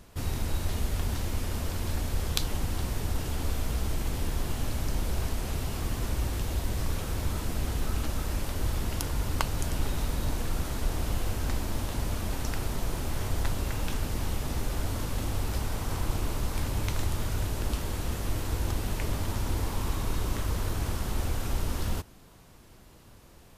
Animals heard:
Black-throated Green Warbler